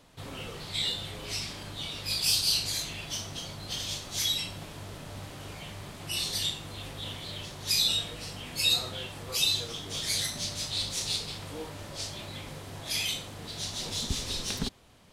This is a small pet shop with parrots and another pets. It was recorded with Zoom H2N in the afternoon.
buying, pet-shop, birds, animales, pets, loros, animals, mascotas, screaming, parrots, pajaros, singing